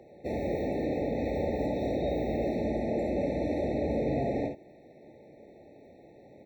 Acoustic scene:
subway station